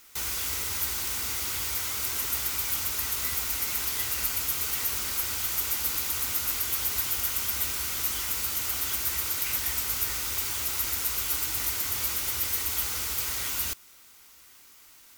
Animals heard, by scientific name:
Tettigettalna argentata